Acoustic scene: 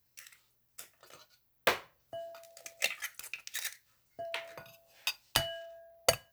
kitchen